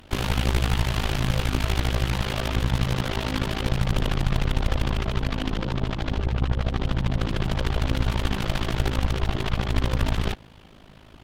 A dynamic gong. Created using the Venom Audio Synthesizer. Recorded and processed with Sony Sound Forge 10.
Techniques used:
-Analog subtractive sound synthesis
-Signal processing